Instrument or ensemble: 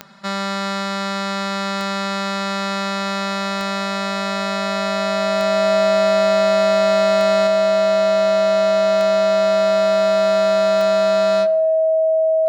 accordion